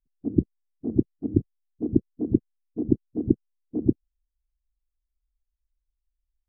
Beating human heart
beating, heart, Human